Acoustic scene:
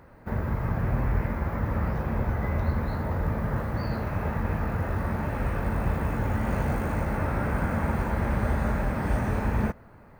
residential area